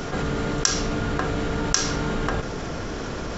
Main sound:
valve